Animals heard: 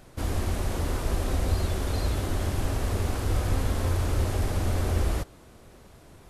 Veery